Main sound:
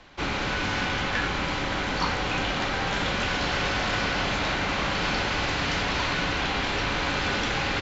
pump